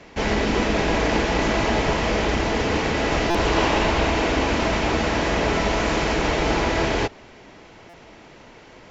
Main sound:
fan